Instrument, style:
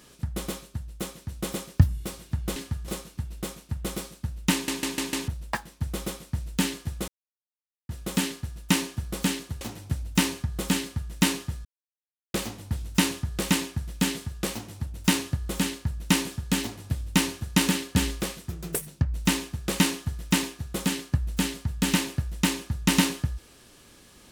drum kit, country